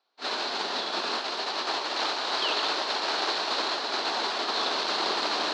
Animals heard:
Blue-headed Vireo